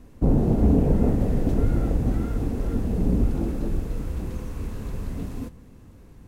Binaural recording of thunder rolling around hills. Panasonic mics to MD walkman.